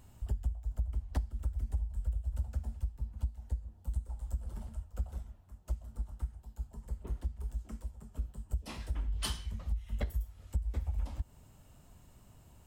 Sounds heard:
door open close, footsteps, keyboard typing